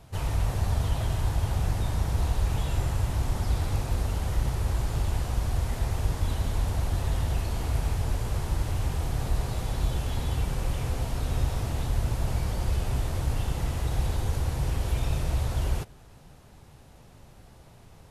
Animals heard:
Red-eyed Vireo